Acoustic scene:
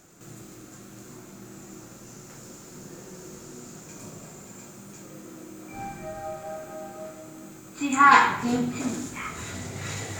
elevator